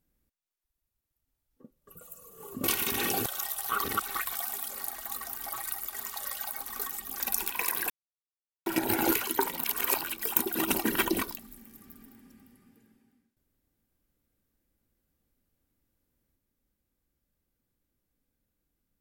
flushed it
Flushing an old toilet